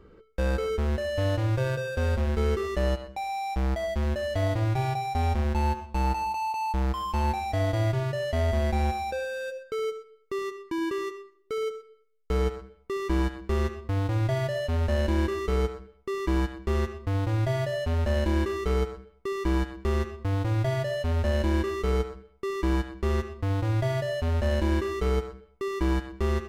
Sequence - 8 bit music loop
A short 8 bit music loop.
8bit, loop, music